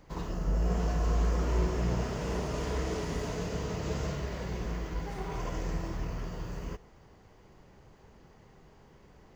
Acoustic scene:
residential area